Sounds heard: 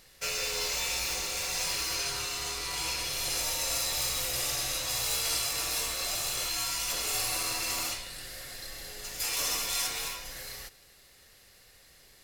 sawing, tools